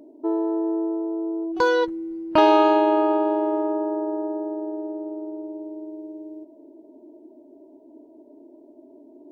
guitar riff 3
jazzy, groovie, acid, pattern, fusion, funk, guitar, lines, jazz